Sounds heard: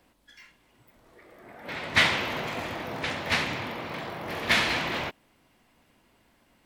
mechanisms